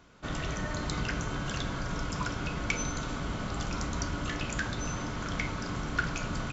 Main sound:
pump